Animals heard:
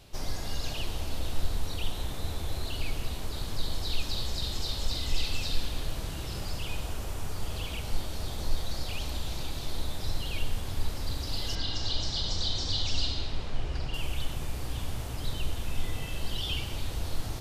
Black-throated Blue Warbler, Chestnut-sided Warbler, Ovenbird, Red-eyed Vireo, Wood Thrush